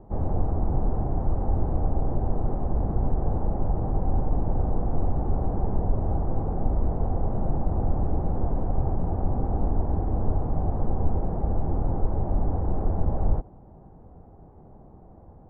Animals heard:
Black-throated Green Warbler, Ovenbird